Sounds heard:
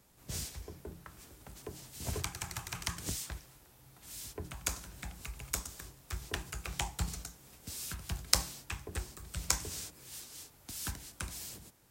keyboard typing